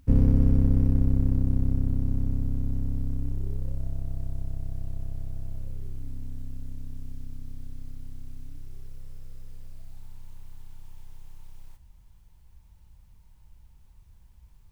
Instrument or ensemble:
fm piano